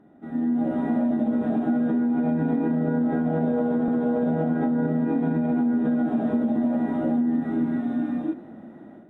pachinko-xcorr
Sound of the auto-correlation function of the recording of patchinko (slot machines) machines recorded in Japan.
field-recording, ambient, musical, japan